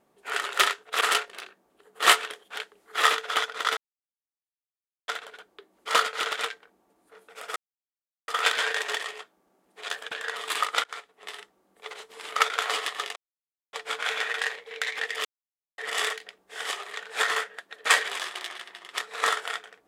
pill bottle being shaken